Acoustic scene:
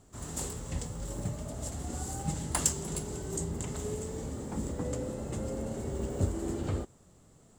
bus